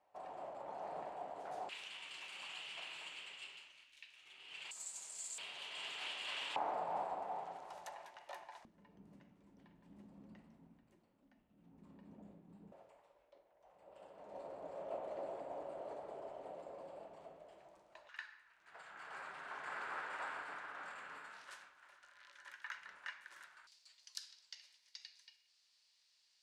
metal shop hoist chains thick rattle pull on track
chains, hoist, metal, pull, rattle, shop, thick, track